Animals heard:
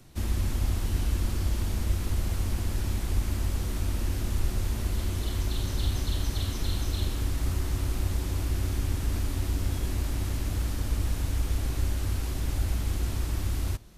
Ovenbird